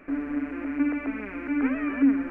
A typical electronica loop @110bpm. This one leans a little more towards trance. Made with TS-404. Thanks to HardPCM for the find, this is a very useful loop tool!